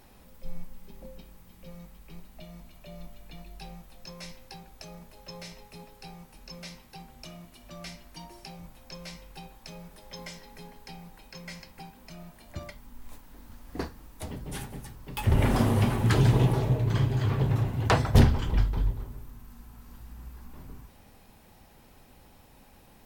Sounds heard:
phone ringing, wardrobe drawer open close